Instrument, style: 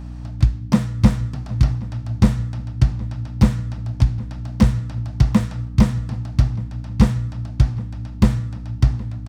drum kit, rock